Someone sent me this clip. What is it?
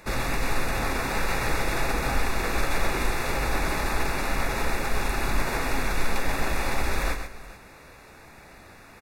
There was medium rain on Long Island, NY. I put my r-09hr in my Lexus SUV and pressed record. Edited to be a seamless loop